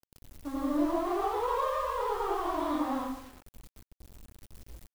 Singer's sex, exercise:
female, scales